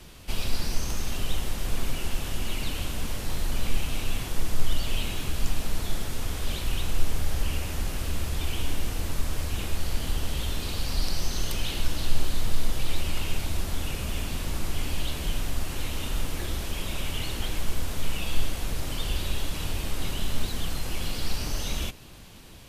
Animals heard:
Black-throated Blue Warbler, Red-eyed Vireo